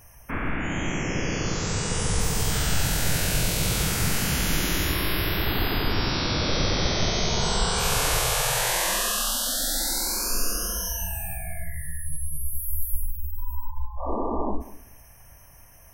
Warp Speed
noise, black-hole, scifi, space-ship, star-wars, space-travel, space, warp-drive